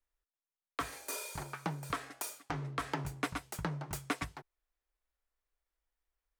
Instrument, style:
drum kit, soul